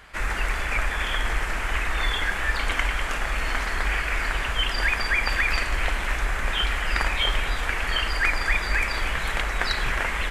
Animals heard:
Apapane